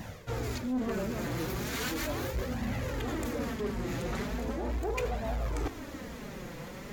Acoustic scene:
residential area